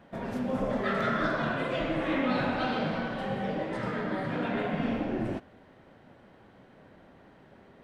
Greenwich Foot Tunnel 2
A recording made in Greenwich Foot Tunnel